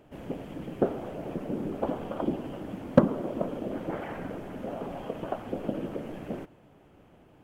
this is a recording i have done new years day.
01.01.2010,02:52 o clock in the morning.
best wishes!
ambient, shot, explosion, fireworks, sylvester, field-recording, newyearsday, live, berlin, ambience